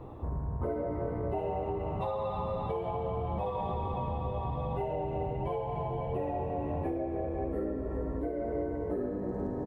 horror01 loop
A simple melody loop to create freaky Ambient.